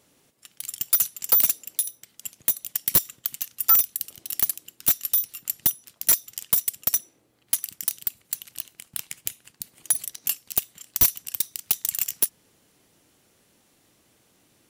Metal BeltBuckle Jingle 001
Foley effect for a small metal belt being jingled.
belt, clink, jangle, metal